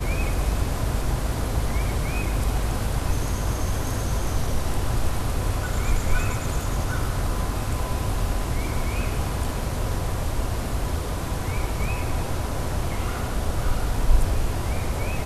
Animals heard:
American Crow, Downy Woodpecker, Tufted Titmouse